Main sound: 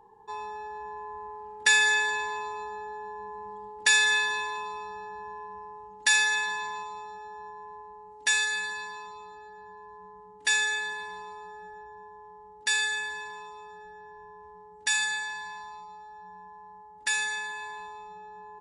bell